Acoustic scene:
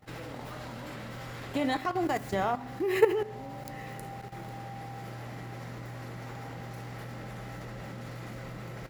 cafe